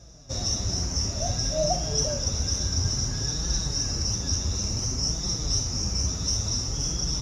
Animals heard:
Black-faced Antthrush, Fasciated Antshrike, Grayish Mourner, Piratic Flycatcher